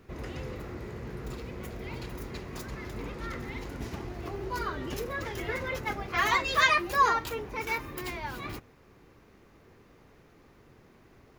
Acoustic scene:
residential area